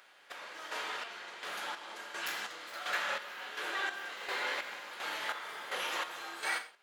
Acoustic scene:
crowded indoor